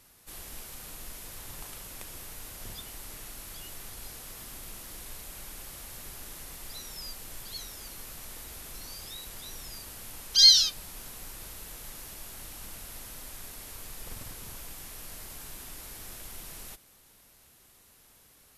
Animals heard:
Hawaii Amakihi